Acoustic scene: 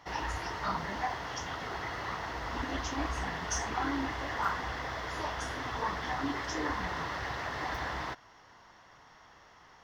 subway